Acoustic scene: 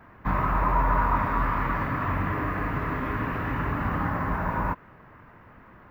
street